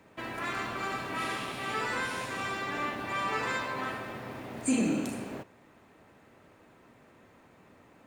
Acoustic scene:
subway station